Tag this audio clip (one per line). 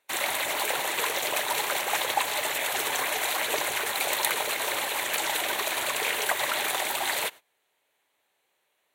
forest
brook
flowing
water
creek